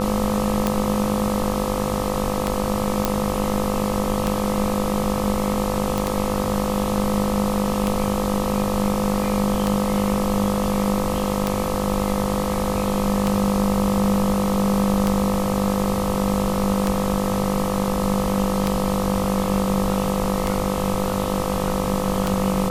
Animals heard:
Steller's Jay